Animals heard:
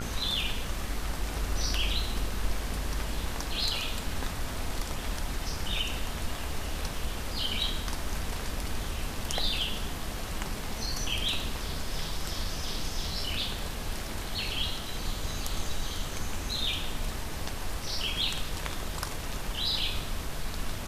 Black-and-white Warbler, Ovenbird, Red-eyed Vireo